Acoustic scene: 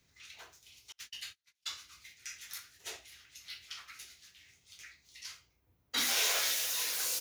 restroom